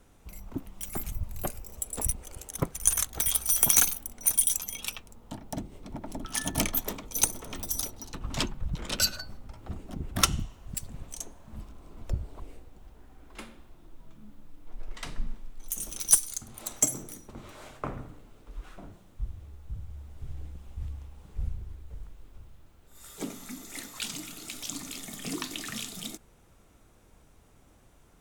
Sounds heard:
door open close, footsteps, keychain, phone ringing, running water